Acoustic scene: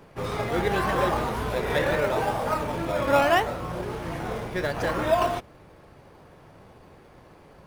restaurant